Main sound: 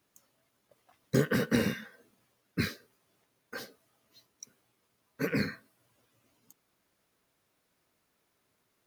throat clearing